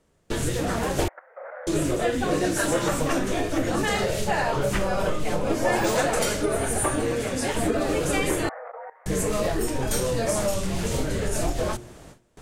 Cafe ambiance. Recorded at Cafe Boursault in Paris with an M-Audio Audiotrack